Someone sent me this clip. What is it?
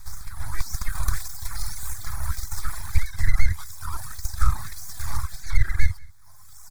AMBRurl 10 30hrs ORTF Thailand Countryside Birds Insects Rain Alex Boyesen
Recorded ambient sound in my garden in Thailand. See file name for time of day. Recorded by Alex Boyesen from Digital Mixes based in Chiang Mai production and post production audio services.
field-recording, Digital-Mixes, countryside, insects, Thailand